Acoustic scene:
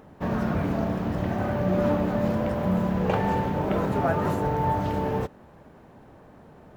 crowded indoor